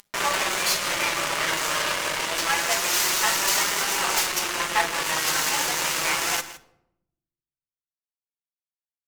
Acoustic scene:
subway